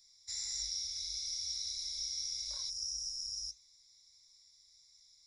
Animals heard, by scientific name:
Boana albopunctata, Boana lundii